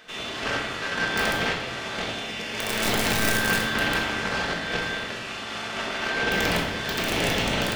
Static interference
Sample of a disturbed radio signal. Sample generated via computer synthesis.
Broadcasting, Communication, Crackle, Distorsion, Radio